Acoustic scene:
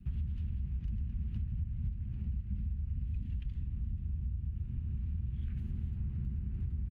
car